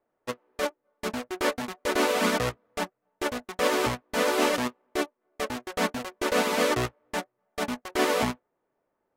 B Minor Solo Synth Funk Loop 110bpm
Funky solo saw synth loop to beef up your groovy track! I've made one in every minor key, all at 110bpm for maximum percussive funk!
funk, loop, synth